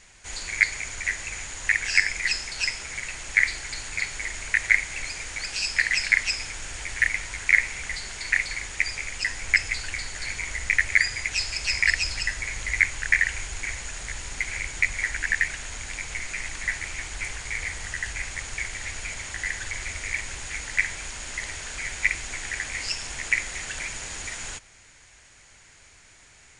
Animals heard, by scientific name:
Dendropsophus minutus, Dendropsophus nanus, Leptodactylus podicipinus, Pithecopus azureus